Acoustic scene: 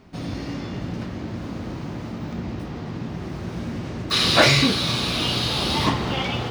subway